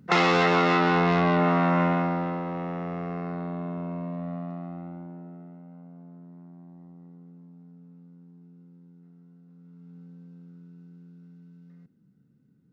Two octaves of guitar power chords from an Orange MicroCrush miniature guitar amp. There are two takes for each octave's chord.
power-chords, amp, guitar, distortion